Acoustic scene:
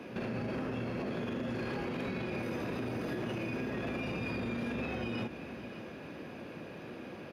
subway station